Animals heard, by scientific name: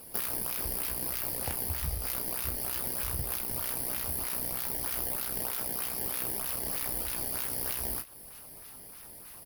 Gampsocleis glabra